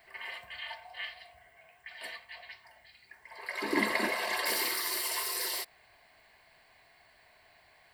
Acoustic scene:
restroom